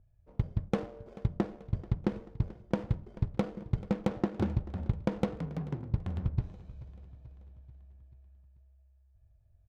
bpm 90 rock drum fill